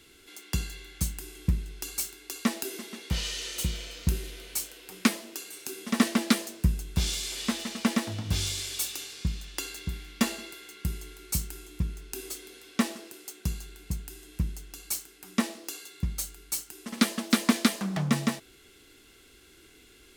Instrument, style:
drum kit, rock